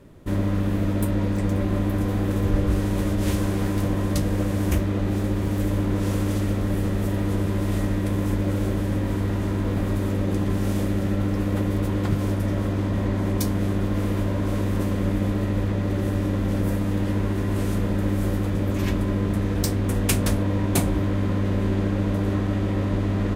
Someone taking a shower!
Tascam DR-05
Running, Bathroom, Washroom, Bathing, Bath, Water, Shower, Showering, Toilet